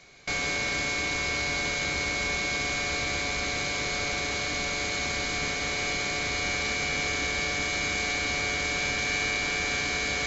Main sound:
pump